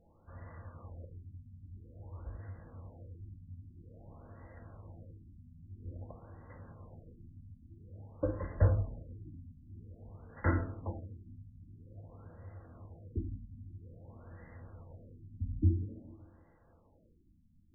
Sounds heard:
cutlery dishes, running water